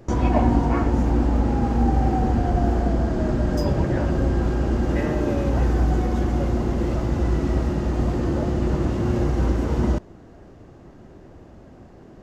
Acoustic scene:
subway